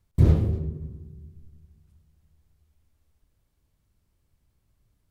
Scrap Tom 1
Tom made of metal scraps.
tom, metallic, junk, drum, scrap, toms